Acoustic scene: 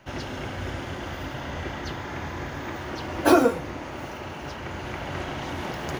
street